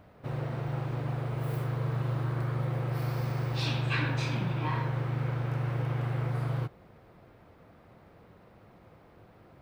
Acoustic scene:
elevator